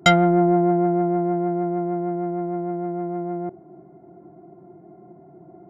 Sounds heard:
organ, keyboard (musical), musical instrument, music